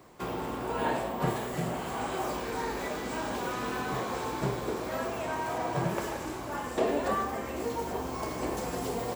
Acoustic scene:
cafe